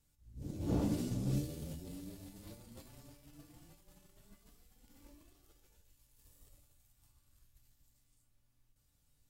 masking tape reversed
peeling tape off of a masking tape roll (reverse)
tape, reverse, MTC500-M002-s14, masking, manipulated